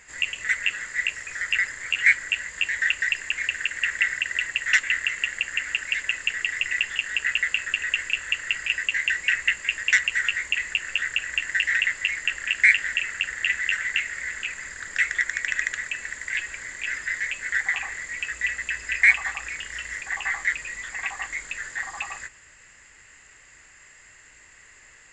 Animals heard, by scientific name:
Boana bischoffi, Boana prasina, Sphaenorhynchus surdus